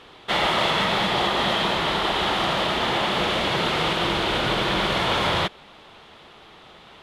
Sound of a single long freight train passing by during a quiet night (no other background noise)